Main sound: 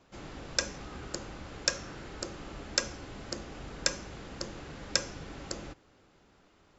valve